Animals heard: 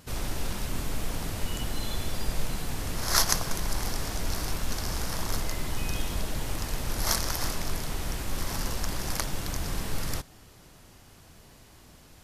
Hermit Thrush